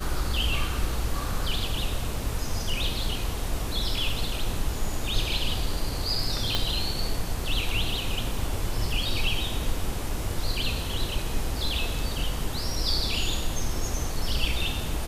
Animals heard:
American Robin, Brown Creeper, Eastern Wood pewee, Red-eyed Vireo